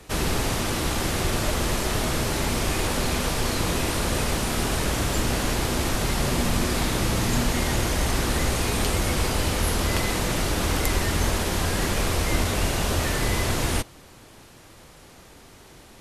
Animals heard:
Yellow-backed Oriole